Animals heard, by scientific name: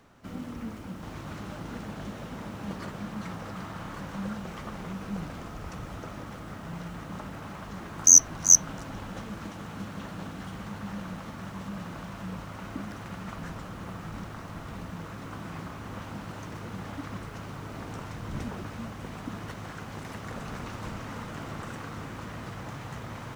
Eumodicogryllus bordigalensis